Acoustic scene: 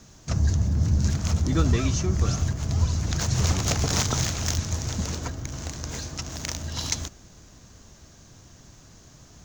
car